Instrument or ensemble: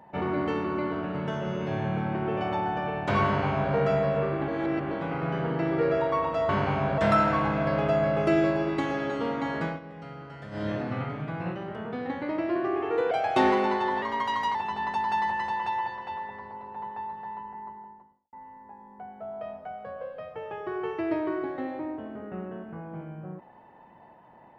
solo piano